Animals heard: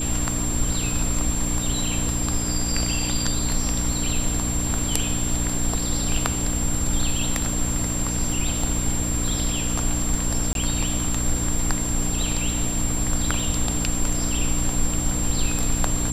Black-throated Green Warbler, Red-eyed Vireo